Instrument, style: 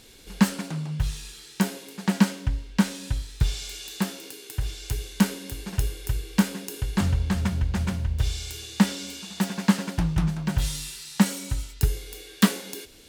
drum kit, rock